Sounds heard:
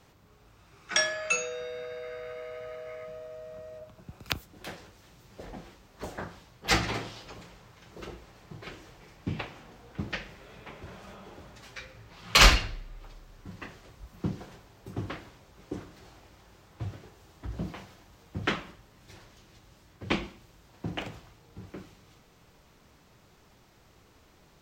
bell ringing, door open close, footsteps